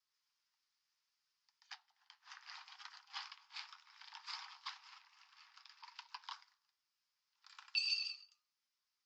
dog food in dish
Getting some dog food from a box full of the stuff and then pouring it into a ceramic dish.